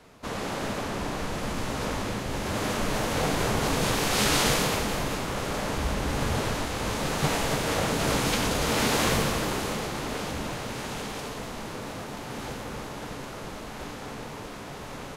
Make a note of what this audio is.
At the beach, waves hitting up against rocks. Some wind noise.